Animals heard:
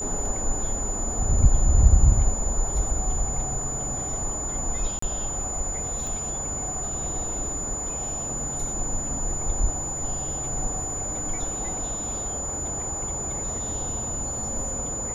Common Grackle, Red-winged Blackbird, unidentified bird